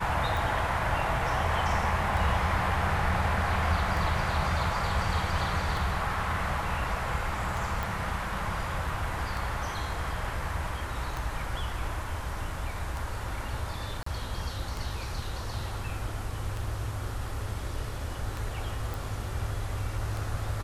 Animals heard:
Gray Catbird, Ovenbird